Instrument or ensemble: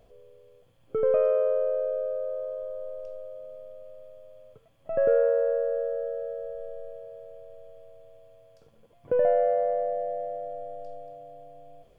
electric guitar